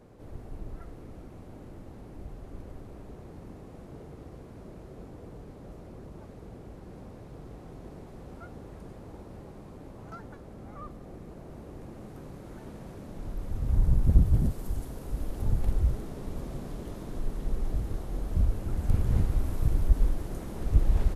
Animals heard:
Canada Goose